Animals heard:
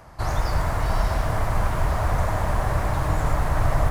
American Goldfinch